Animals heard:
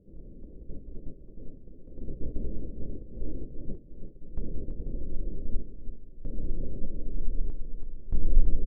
Hawaii Amakihi